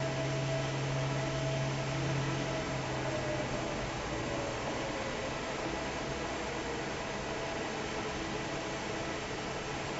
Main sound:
fan